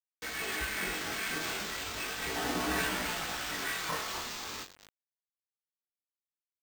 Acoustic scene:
restroom